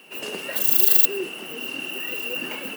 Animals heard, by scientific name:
Rhacocleis germanica